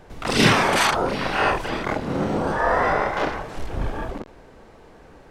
ZERILLO Alexandre 2015 2016 SatanWannaPlay
Used the same track 5 times and applying different modifications to each of them and synched the whole. I added up the pitch modifications (high-pitching and low-pithing in a various order, applying different values for each of them.
Typologie selon Schaeffer :
Continue Complexe
Masse cannelé.
Timbre métallique, sec.
Grain rugueux.
Pas de vibrato.
Abrupte explosif puis graduellement plus doux.
Variation Serpentine.
Site
satanic, satan, frightful, macabre, weird, sinister, devil, demon, foul